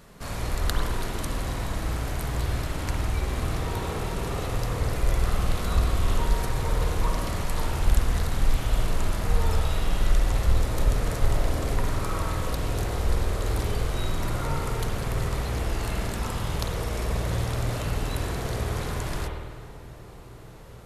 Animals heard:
Canada Goose, Red-winged Blackbird